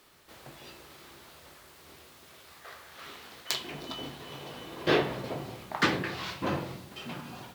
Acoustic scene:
elevator